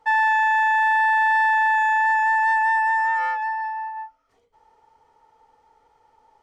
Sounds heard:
wind instrument and woodwind instrument, musical instrument, music